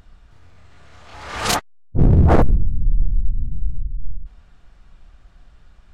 Ship into hyperspace
a space ship starting up and going into hyperspace
Sci, Fi, Game, Sound, Effect